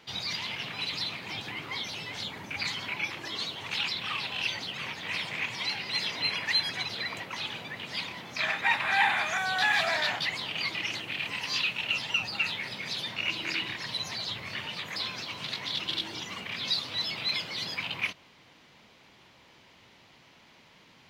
20100418.marshes.storm.02
second take of a stormy day in the marshes of Donana, with many bird calls (Black-winged Stilt, House Sparrow, Rooster, Coot, Great Reed Warbler and more), sound of rain drops, wind and distant thunder. Sennheiser MKH 60 + MKH 30 into Shure FP24 preamp, Olympus LS10 recorder. Mixed to mid/side stereo with free Voxengo plugin.
rooster, storm, warbler, marshes, field-recording, donana, ambiance, birds, thunder